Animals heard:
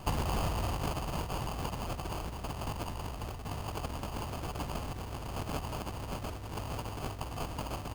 Red-winged Blackbird